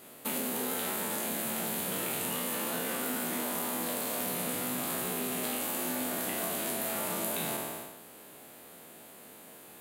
Recorded the fountain at Kahala Mall. Recorded with an iPhone with Voice Memos. Some mall ambience can be heard as well.
kahala, mall, water, ambience, fountain